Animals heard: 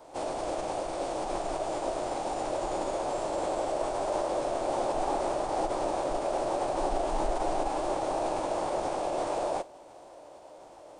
Golden-crowned Kinglet, Red-breasted Nuthatch